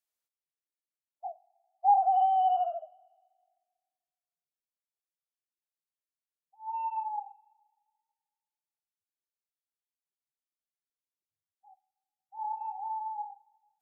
Tawny Owls 2
A stereo field-recording of two male Tawny owls (Strix aluco) hooting. Edited for noise. Rode NT-4+Dead Kitten > FEL battery pre-amp > Zoom H2 line in.
tawny-owl, owl, hoot, strix-aluco